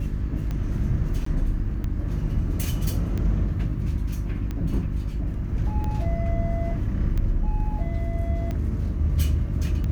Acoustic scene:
bus